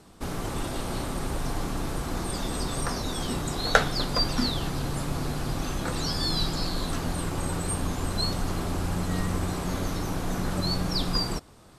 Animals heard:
Rufous-collared Sparrow, Yellow-faced Grassquit